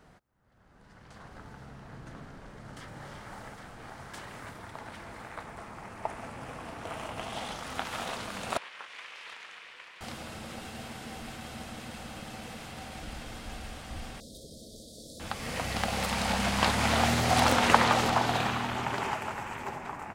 08 hn carupgravel2
Van pulls up on gravel, stops, drives off. Wet gravel.